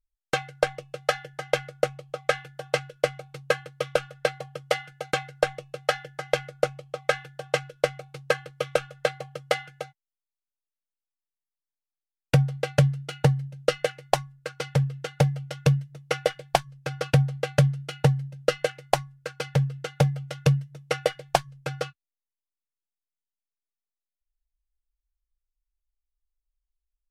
darbuka loops pack